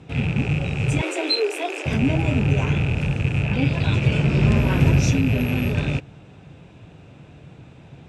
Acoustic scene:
bus